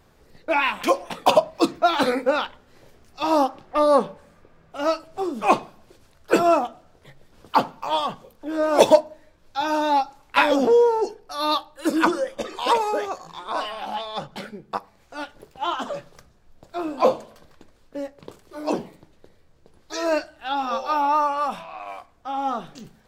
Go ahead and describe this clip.
2 men being hit ouch painful comic yelling beatdown
beatdown, hit, ouch